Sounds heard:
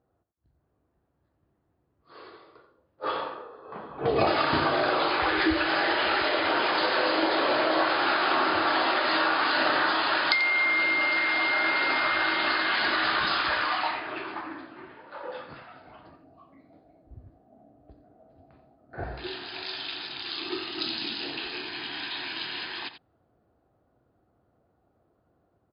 phone ringing, running water, toilet flushing